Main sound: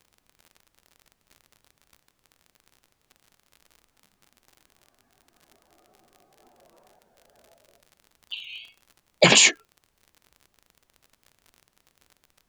sneeze